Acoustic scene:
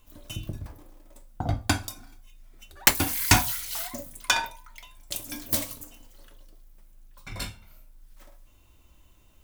kitchen